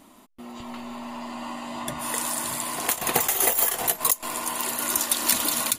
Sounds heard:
cutlery dishes, microwave, running water